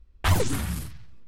A pretty cheesy laser gun sound, created and manipulated from a zipper and sticky-tape and something else - I forget.
scifi, starwars, shoot, lazer, alien, gun, sci, sci-fi, laser, fi